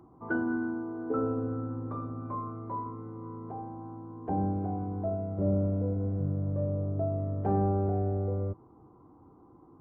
Messy Love Piano in G Major
cinematic, g, love, major, music, piano, soundtrack